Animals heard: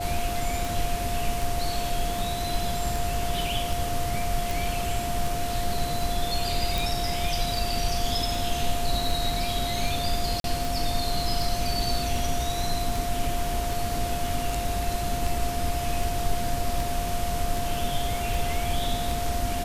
Eastern Wood pewee, Red-eyed Vireo, Tufted Titmouse, Winter Wren